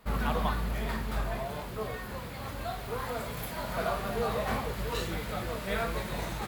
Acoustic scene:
crowded indoor